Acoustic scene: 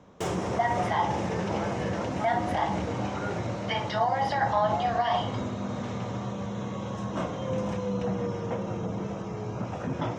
subway